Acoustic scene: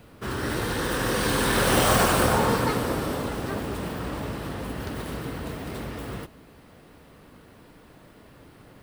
residential area